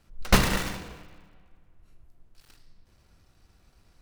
Prison Locks and Doors 2 Door slam
From a set of sounds I recorded at the abandoned derelict Shoreditch Police Station in London.
Recorded with a Zoom H1
Recorded in Summer 2011 by Robert Thomas
doors, latch, lock, locks, London, Police, Prison, scrape, Shoreditch, squeal, Station